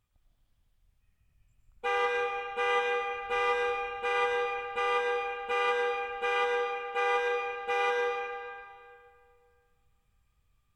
Car Alarm recorded on a Tascam with an Azden shotgun mic, with wind cover. Recorded about 4-6 feet from the front of the vehicle. Audio is straight outta recorded, no post production.